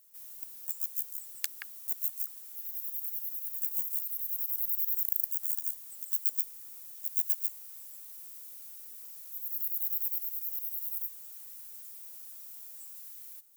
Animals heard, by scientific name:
Chorthippus jacobsi